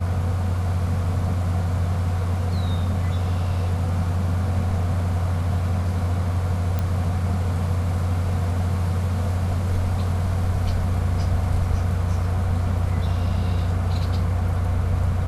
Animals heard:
Red-winged Blackbird